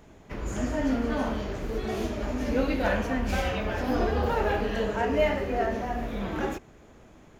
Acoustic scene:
subway station